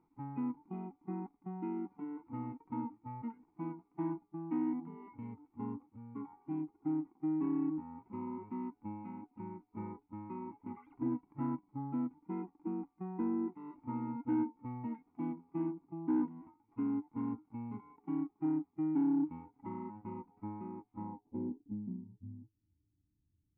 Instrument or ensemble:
acoustic guitar